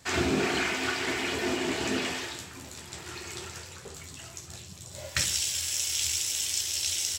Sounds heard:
running water, toilet flushing